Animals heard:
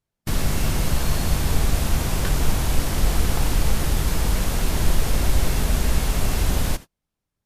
Black-throated Green Warbler, Red-breasted Nuthatch